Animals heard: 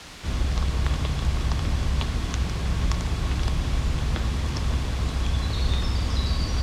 Golden-crowned Kinglet, Winter Wren